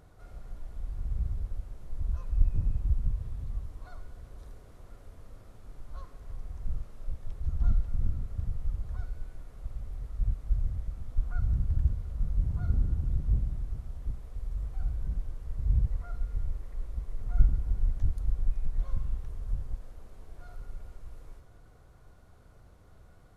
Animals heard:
Canada Goose, Red-winged Blackbird